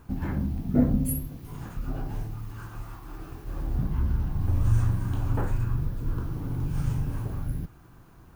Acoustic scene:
elevator